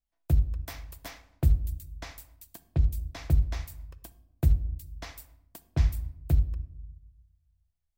Contact Drum Loop
a drum loop I made for my new song. 80-bpm.
lo-fi, drum, drum-loop, hip-hop, drums, percussion-loop, beat, percussion